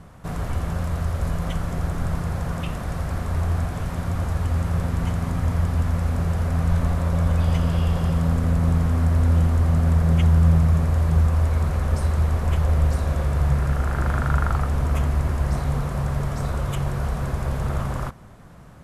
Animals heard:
Common Grackle, Red-winged Blackbird